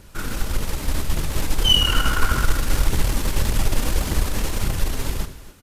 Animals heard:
Downy Woodpecker, Hermit Thrush